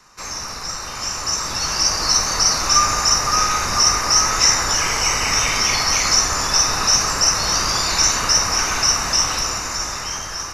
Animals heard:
Black-throated Antbird, Bluish-fronted Jacamar, Undulated Tinamou, White-winged Becard, unidentified bird